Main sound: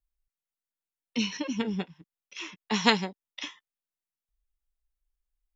laughter